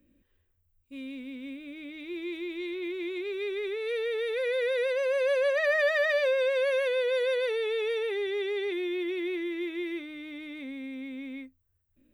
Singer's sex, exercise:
female, scales